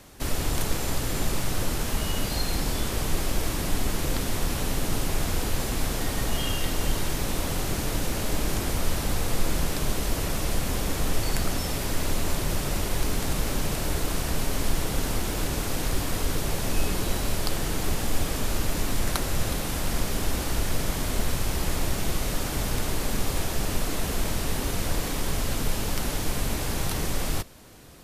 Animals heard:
Golden-crowned Kinglet, Hermit Thrush